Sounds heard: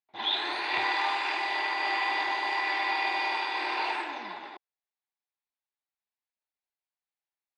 domestic sounds and home sounds